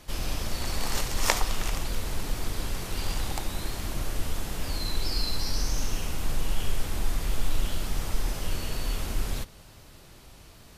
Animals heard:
Black-throated Blue Warbler, Black-throated Green Warbler, Eastern Wood pewee